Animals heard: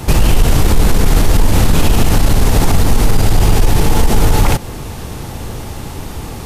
American Crow, Red-eyed Vireo